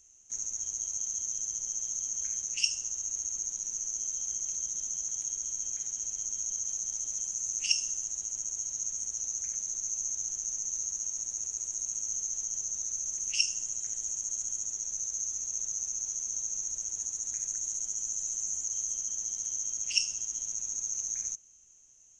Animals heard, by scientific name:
Dendropsophus minutus, Leptodactylus podicipinus